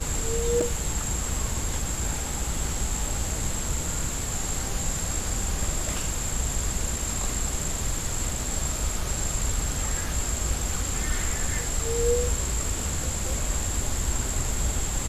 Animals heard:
White-tipped Dove, unidentified bird